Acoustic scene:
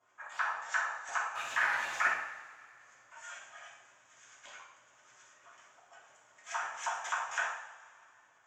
kitchen